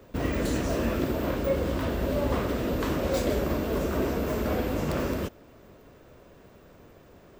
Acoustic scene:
subway station